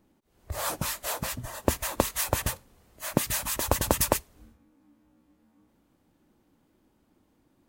Touchpad, sliding
Using the bar of touchpad.
Computer, CZ, Czech, Panska, sliding, touchapd